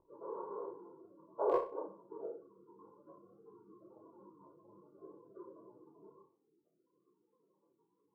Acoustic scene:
elevator